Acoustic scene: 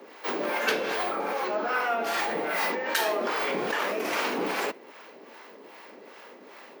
cafe